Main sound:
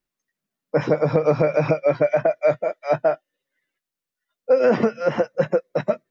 cough